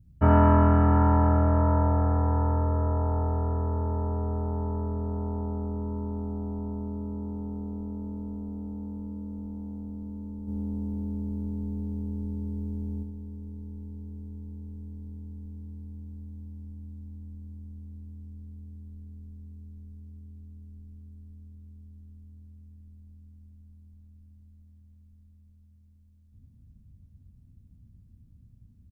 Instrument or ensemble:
grand piano